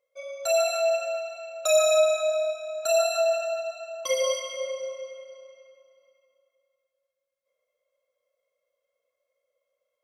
Creepy Bells
I hope this was usefull.
bells, creepy, scary